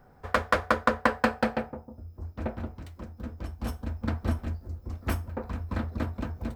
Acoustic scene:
kitchen